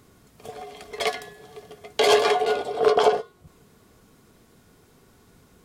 Rolling Can 26
Sounds made by rolling cans of various sizes and types along a concrete surface.
steel, roll, tin, rolling, tin-can, can, aluminium